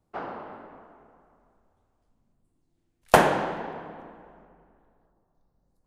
bangs-echo-3x
Three times a plastic bag exploded in a big hall with natural echo.